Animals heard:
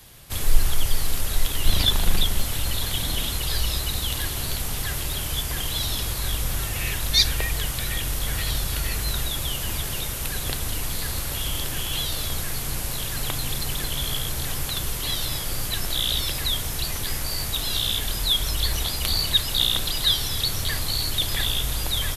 Erckel's Francolin, Eurasian Skylark, Hawaii Amakihi